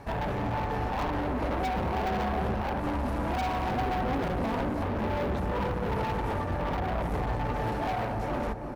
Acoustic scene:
cafe